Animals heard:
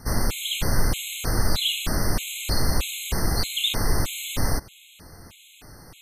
Red-eyed Vireo